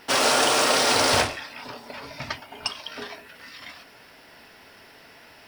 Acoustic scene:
kitchen